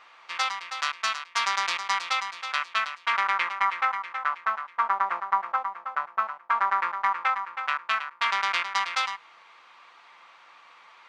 TR LOOP 0419
loop psy psy-trance psytrance trance goatrance goa-trance goa
goatrance, goa-trance, trance, psytrance, psy, goa, psy-trance, loop